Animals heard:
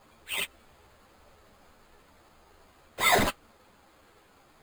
American Robin